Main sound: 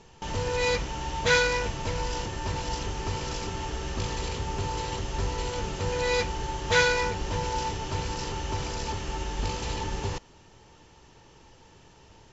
slide rail